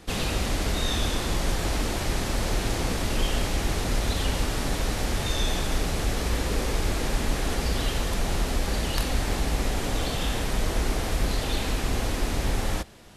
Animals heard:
Blue Jay, Red-eyed Vireo